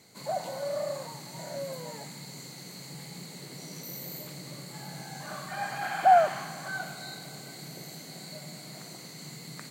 Recorded in Chiangmai. Sound Devices 664, two Sanken CS-3e (cardioid) in ORTF. Some unknown bird (seems like cuckoo), cicadas.
ambience, ambient, atmosphere, cicada, cuckoo, field-recording, rooster, thailand